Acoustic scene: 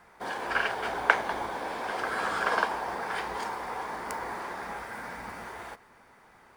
street